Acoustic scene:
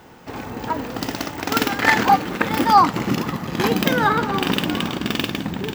park